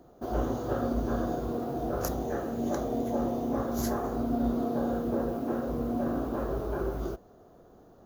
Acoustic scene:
elevator